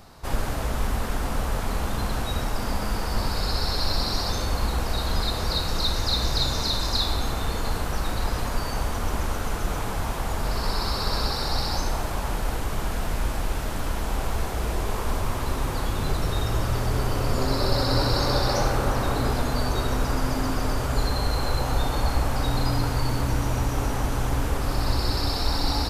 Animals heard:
Black-throated Green Warbler, Ovenbird, Pine Warbler, Winter Wren